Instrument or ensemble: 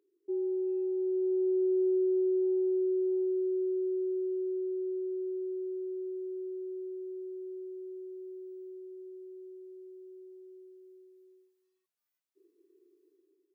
hand chimes